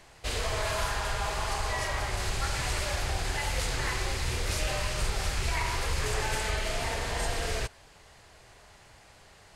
indoor recording of an airport-hall in Bangkok, Thailand
people, announcements, thailand, ambience